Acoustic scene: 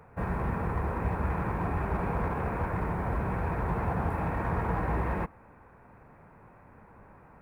street